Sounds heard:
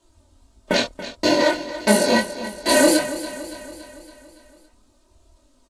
fart